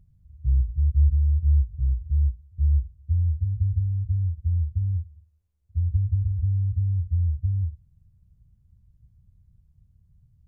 Don Gorgon (Bass)
Don Gorgon F 90.00bpm (Bass)
Rasta, Reggae, Roots